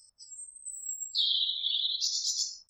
Bird Noise - 4
rural, song, chirping, birds, woods, twitter